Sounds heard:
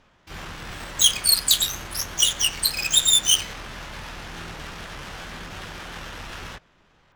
bird, wild animals, animal